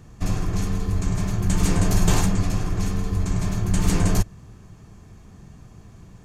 Using metal bars on window